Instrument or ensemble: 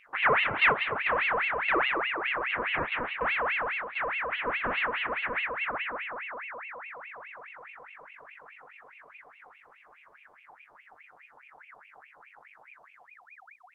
solo piano